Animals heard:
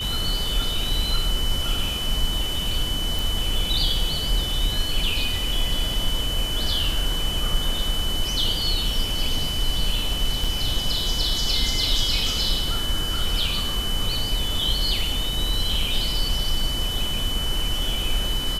American Crow, Eastern Wood pewee, Great Crested Flycatcher, Hermit Thrush, Ovenbird, Red-eyed Vireo